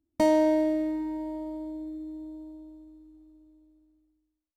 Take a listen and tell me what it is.
Sampling of my electro acoustic guitar Sherwood SH887 three octaves and five velocity levels
multisample, guitar